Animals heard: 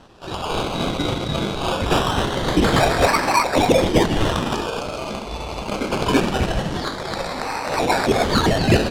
Omao, Red-billed Leiothrix